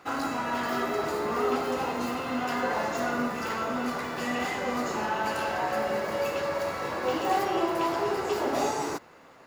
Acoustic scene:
subway station